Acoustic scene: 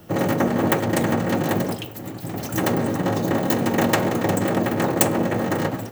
restroom